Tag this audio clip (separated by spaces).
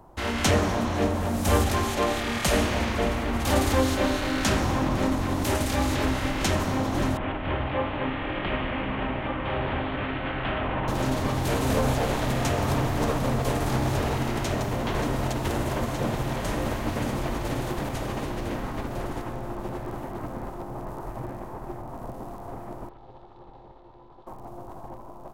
movie dramatic suspense increasing cinematic symphony string drama strings orchestral film